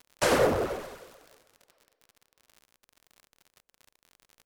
Generated with SFXR. 8 bit sounds for your sound/game designing pleasure!
8, SFX